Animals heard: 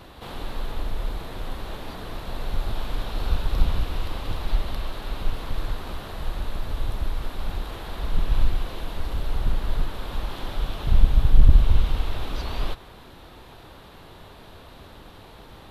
Hawaii Amakihi